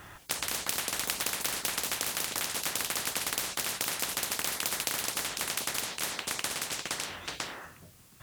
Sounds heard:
applause, crowd, human group actions